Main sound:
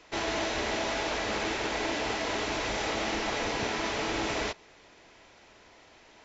fan